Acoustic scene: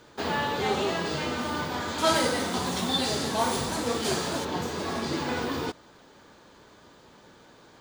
cafe